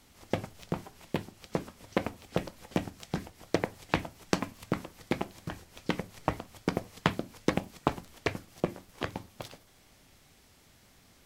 Running on concrete: sneakers. Recorded with a ZOOM H2 in a basement of a house, normalized with Audacity.